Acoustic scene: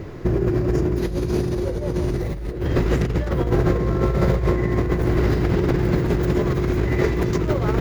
subway